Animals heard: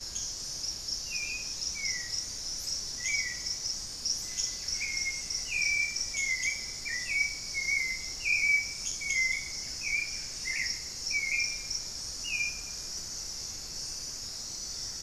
Black-faced Antthrush, Buff-breasted Wren, Hauxwell's Thrush